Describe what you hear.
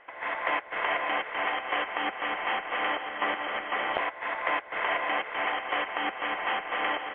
120 Sneaked Up Finally
Playing with Guitar Rig and some more FX, finally looped and even more treatment within Peak
distorted, processed, lofi, bandpassed, loop, bpm, 120